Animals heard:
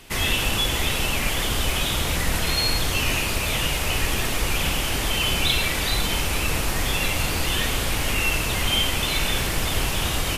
American Robin, Hermit Thrush